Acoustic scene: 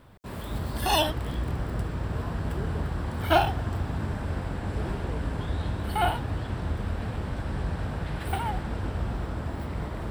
park